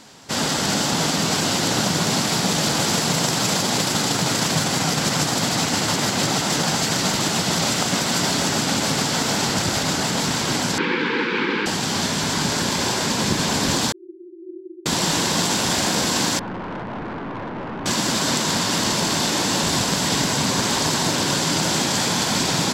The sound of Copper Creek Falls at Disney's Wilderness Lodge
waterfall, water, nature, ambience, flow